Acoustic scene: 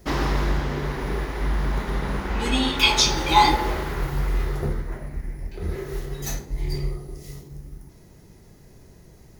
elevator